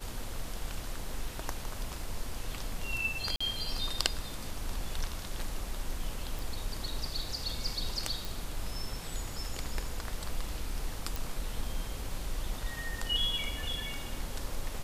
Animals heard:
Hermit Thrush, Ovenbird